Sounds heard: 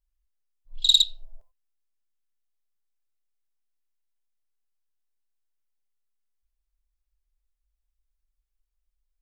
cricket, insect, wild animals, animal